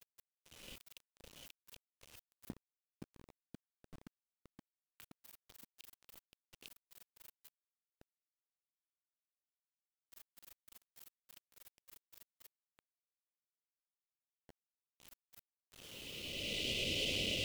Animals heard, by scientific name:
Sepiana sepium